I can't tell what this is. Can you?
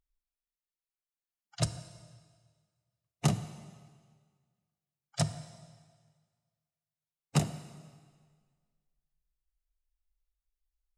renault kangoo 1.6 16v foley turn signals lever mono NTG3
This sound effect was recorded with high quality sound equipment and comes from a sound library called Renault Kangoo 1.6 16V which is pack of 227 high quality audio files with a total length of 142 minutes. In this library you'll find various engine sounds recorded onboard and from exterior perspectives, along with foley and other sound effects.
16v, automobile, button, car, click, engine, foley, gas, gui, kangoo, lever, renault, signal, signals, turn, vehicle